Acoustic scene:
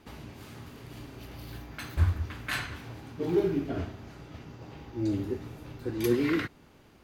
restaurant